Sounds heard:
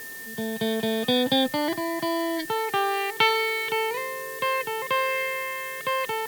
electric guitar, guitar, plucked string instrument, musical instrument, music